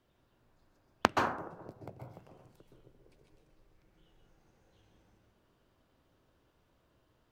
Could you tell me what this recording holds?
Rock falling on hard ground: The sound of a relatively small stone being dropped onto a hard brick surface, hard impact sound. This sound was recorded with a ZOOM H6 recorder and a RODE NTG-2 Shotgun mic. Post-processing was added in the form of a compressor in order to attenuate some of the sound's transients that caused clipping, while still keeping the rest of the sound's levels audible and vibrant. The sound was recorded on a sunny, relatively quiet day, by recording someone dropping a stone on a hard surface with a shotgun mic.
rock-falling-sounds, falling, rock-falling, stone-falling, stone-falling-sounds, hard-impact-sounds